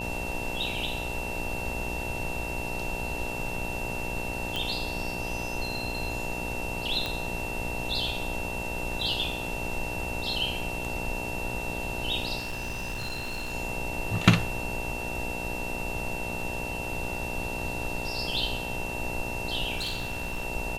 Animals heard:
Black-throated Green Warbler, Red-eyed Vireo